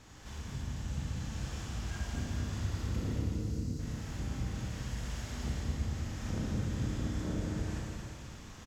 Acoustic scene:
street